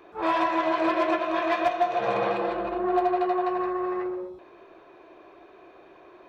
Heavy wrought-iron cemetery gate opening. Short sample of the shivery, warbling groaning sound of the hinges as the gate is moved. Field recording which has been processed (trimmed and normalized).
gate, hinges, groan, squeak, iron, creak, metal, warble